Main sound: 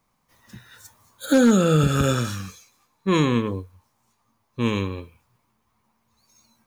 sigh